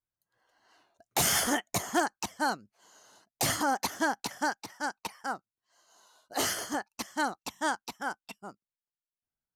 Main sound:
cough